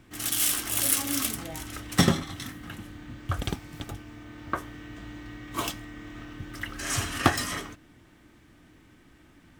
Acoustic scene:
kitchen